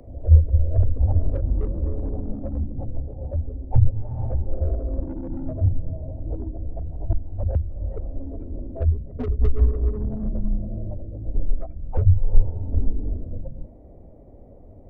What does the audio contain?
Dark Dream Ambience
Short sine-wave plucks reversed, pitched, and processed to sound unnerving.
Thank you!
reverse, sine, cave, granulator, synthetic, granular